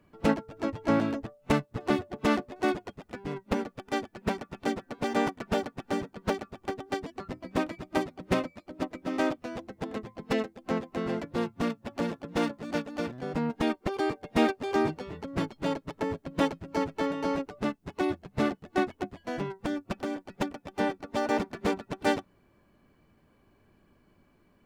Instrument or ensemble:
acoustic guitar